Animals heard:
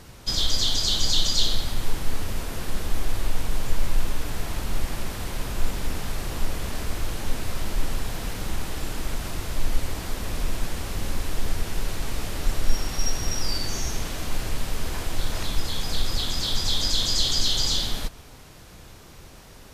Black-throated Green Warbler, Ovenbird